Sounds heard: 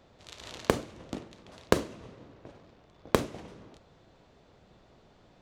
fireworks, explosion